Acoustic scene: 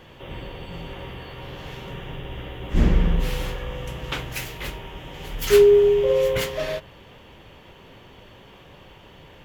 elevator